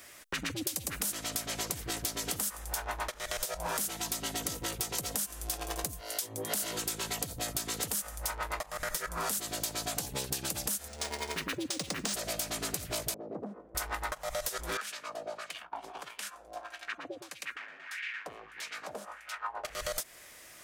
Bloodburner (loop 3)
dubstep, house, limiter, Fruity-Loops, compression, hat, reverb, perc, kick, fx, synth, bass, electronic, snare